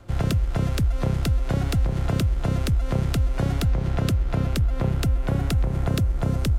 Hard style of looped sound for any arcade atmosphere; best fit in space invader, laser attack enjoy!
rhythmic, electro, arcade, beat, Laser, invader, space, game, loop, interesting, music, drum